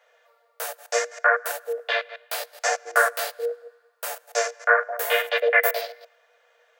Even more synth stuff
awesome, loops, sounds, synthesizer